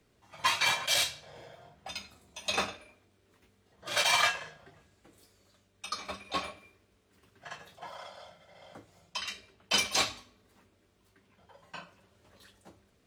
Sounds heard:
coffee machine, cutlery dishes